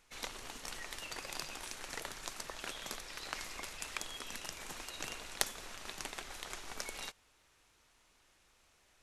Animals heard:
Apapane